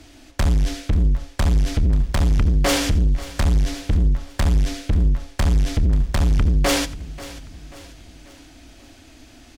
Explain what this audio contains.
Silene Drums 120 02
electronic drum beat loop compressed and saturated.
beat, drum, loop